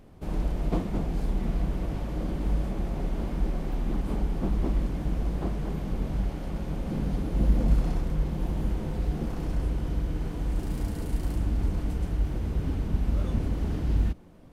paris subway 01
On the 7 line of the Paris Metro, riding from the Chatelet station to the Sully Morland station, facing a door of the subway car
Recorded on 7 June 2011 with a Zoom H4. No processing.